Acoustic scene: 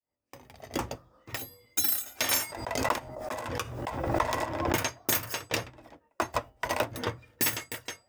kitchen